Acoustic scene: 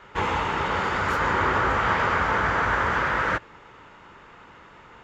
street